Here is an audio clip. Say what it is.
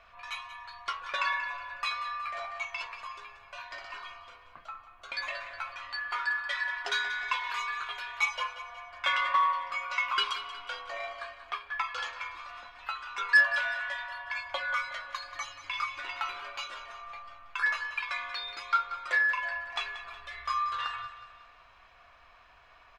Sheep Bells
A loopable sound I made to emulate the bells of a flock of sheep. Great to play your fujara to!
bells, chimes, pasture, sfx, sheep, shepherd, wind, windchimes